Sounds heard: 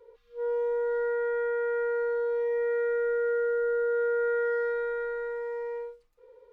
wind instrument and woodwind instrument, musical instrument, music